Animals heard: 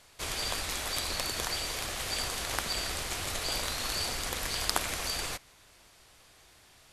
American Robin, Eastern Wood-Pewee